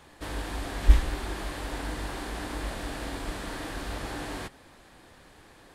Recording of the doors releasing and locking while at a station on a tilt train.
Recorded using the Zoom H6 XY module.